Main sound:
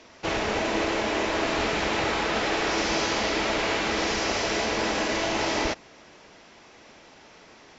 fan